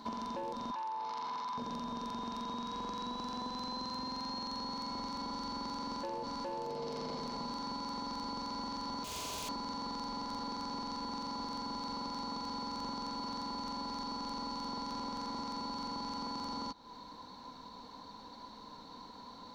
Small lumps of sounds that can be used for composing...anything